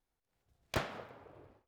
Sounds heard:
gunshot and gunfire, explosion